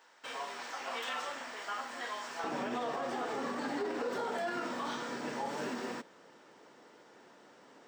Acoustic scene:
cafe